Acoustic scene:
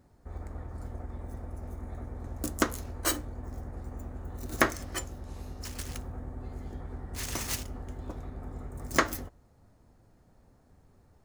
kitchen